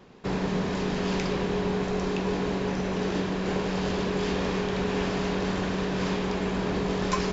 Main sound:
pump